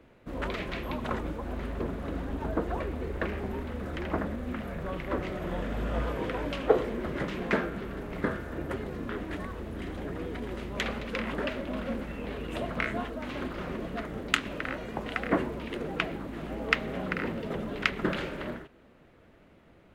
h907 boules 11f whistle
The sound of boules playing.
ambience, boules, field-recording, france, atmosphere